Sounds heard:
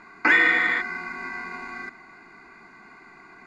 keyboard (musical), musical instrument, music